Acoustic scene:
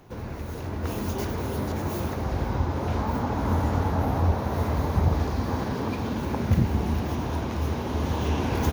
street